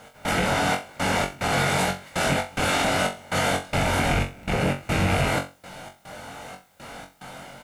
stephanie - the storm 02 - feb 14 - South Portugal
wind, storm, ambient, field, recording